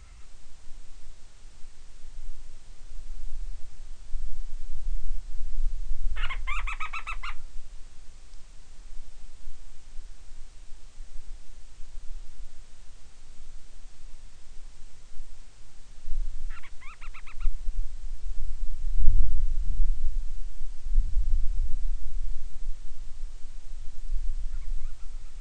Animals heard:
Band-rumped Storm-Petrel